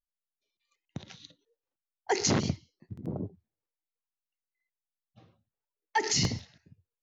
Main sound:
sneeze